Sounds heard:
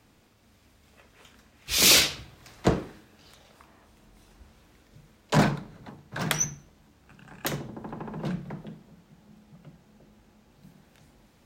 window open close